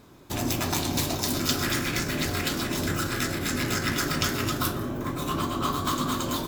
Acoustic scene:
restroom